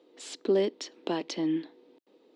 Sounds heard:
female speech and woman speaking, speech, human voice